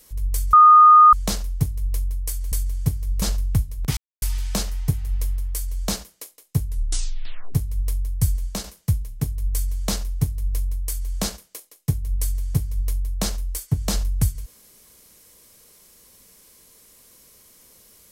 HH loop 90bpm
hip hop drum loop by Voodoom Prod created with Logic Pro
hiphop, beat, loop